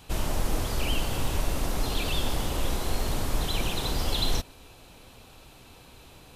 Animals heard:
Eastern Wood pewee, Ovenbird, Red-eyed Vireo